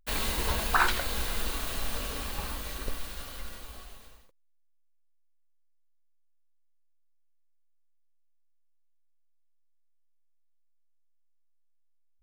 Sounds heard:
bathtub (filling or washing), domestic sounds and home sounds